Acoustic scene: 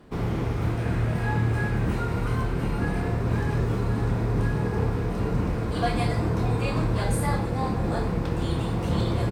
subway